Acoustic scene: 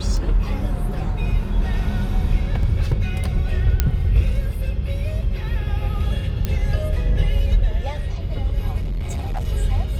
car